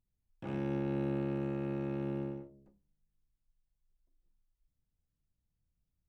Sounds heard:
bowed string instrument, musical instrument, music